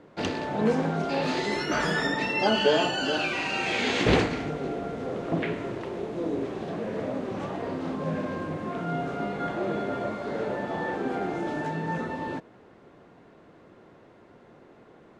in front of pharmacy in Kotor 08.05.16
08.05.2016: one of narrow streets of Kotor in Montenegro. Ambience of 1 street (Istoc-Zapad) in front of the pharmacy. The jack russel terrier perspective. Recorder marantz pmd661 mkii + shure vp88 (no processing).
ambience, atmosphere, field-recording, Kotor, Montenegro, music, soundscape, street